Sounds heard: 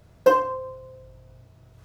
plucked string instrument, musical instrument, music